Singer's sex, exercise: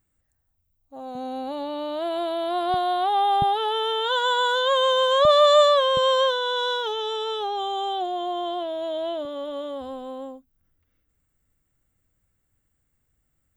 female, scales